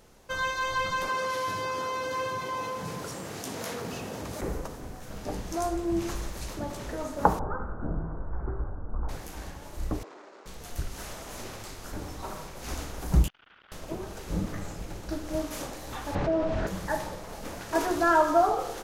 wdzydze church
"Ave Maria", played on the violin by a young student in an old wooden church in Wdzydze (Poland, Kashubia).
Registered on the TASCAM DR-100 with internal UNI microphones.
acoustic, church, DR-100, field-recording, Kashubia, music, Poland, TASCAM, Wdzydze